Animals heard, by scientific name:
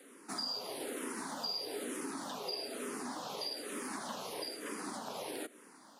Acheta domesticus